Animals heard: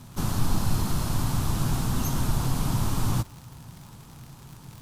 Red Squirrel, Yellow-rumped Warbler